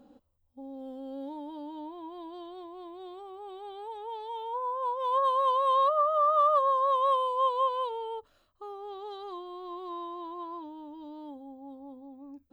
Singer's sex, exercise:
female, scales